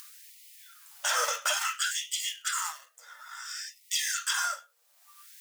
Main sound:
cough